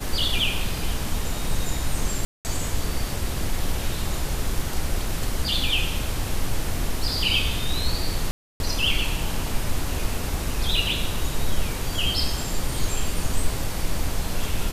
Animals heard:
Blackburnian Warbler, Eastern Wood pewee, Red-eyed Vireo, White-throated Sparrow